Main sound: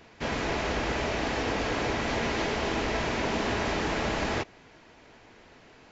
fan